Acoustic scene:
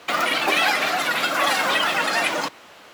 cafe